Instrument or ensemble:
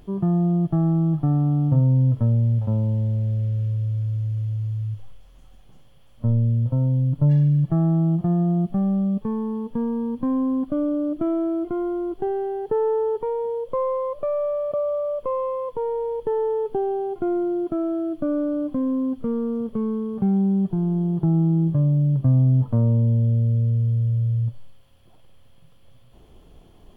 electric guitar